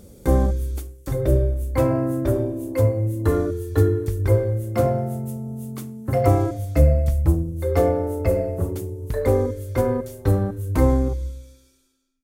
Winnies Interlude
music, friendly, double-bass, interlude, motif, short, fun, adventure, wurli, winnie, drum, marimba, kids, jingle, theme, easy, swing, shaker